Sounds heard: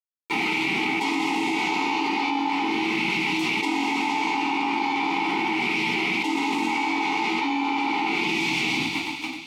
church bell, bell